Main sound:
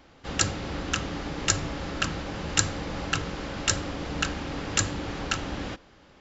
valve